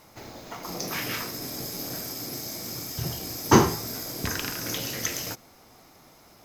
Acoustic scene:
restroom